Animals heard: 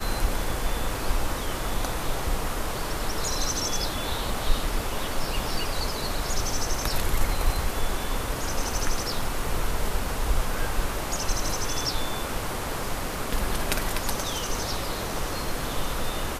Mountain Chickadee, Mountain Quail